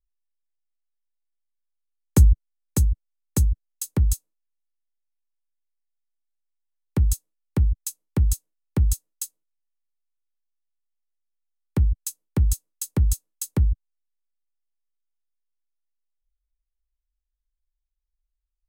Martín Palmezano Ejercicio 9
clase, ejercicio